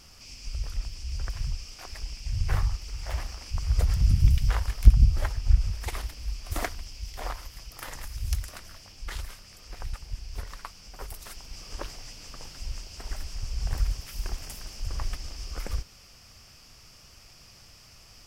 greece naxos walking
A man is walking in a small path near the Kouros of Melanes in the greek island of Naxos. The wind and a fly can be heard as well as each footsteps and the breath of the man.
greece, kouros, walking, wind, melanes, 2011, naxos, walk